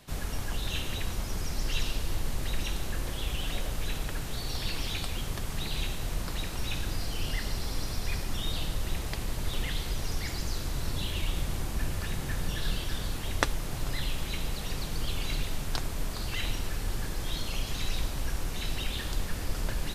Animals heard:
Chestnut-sided Warbler, Hermit Thrush, Ovenbird, Pine Warbler, Red-eyed Vireo